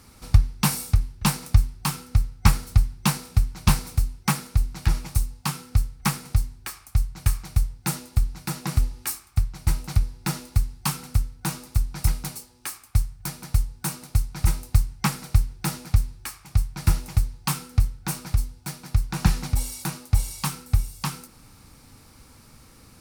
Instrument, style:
drum kit, rock